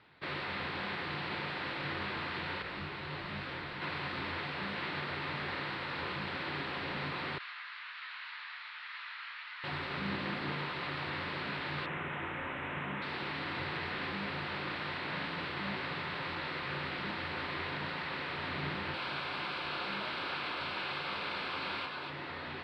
Water running down the bath tub (hard)
Water running down the bath tub, hard intensity...
bath, bathroom, bathtub, field, field-recording, hard, intensity, pouring, recording, stereo, tub, water